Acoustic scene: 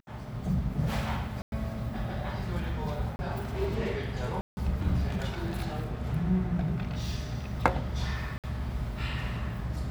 restaurant